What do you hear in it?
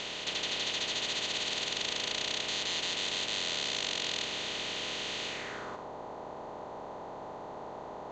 Calm Morning Outdoor Ambience
Outdoor ambience of a grass plain outside Rayton (North-East Gauteng, South Africa). Some insects and birds heard calling, most notably the Southern Masked Weaver. Afrikaans talking at the end. Recorded with a Zoom H1.